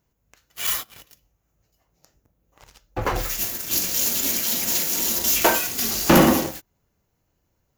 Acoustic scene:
kitchen